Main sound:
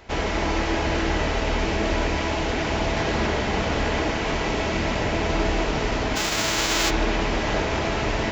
fan